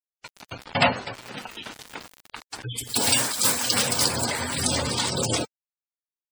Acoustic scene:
kitchen